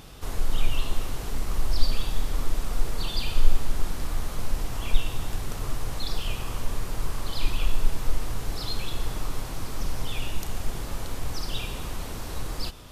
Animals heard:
Eastern Chipmunk, Red-eyed Vireo